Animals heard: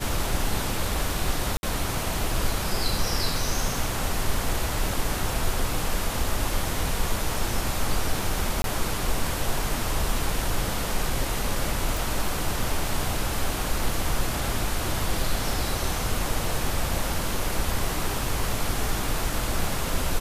Black-throated Blue Warbler, Brown Creeper, Ovenbird